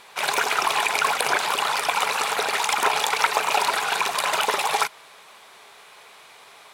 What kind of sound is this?
Small stream around 800 feet above sea level, mountain above is around 1200 feet the water is about to travel through the rest of the trees before dramatically down to the sea in an extreme angle.
field-recording, stream, water